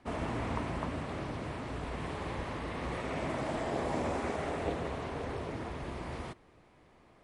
Paseo en bicicleta en la ciudad / Bike ride in the city
Realicé esta grabación en un pequeño traslado en bicicleta durante mayo del año 2012 a las 18:00 hrs.
Grabado con una Zoom H1.
I made this recording in a small bicycle shuttle during May 2012 at 18:00 hrs.
Recorded with a Zoom H1.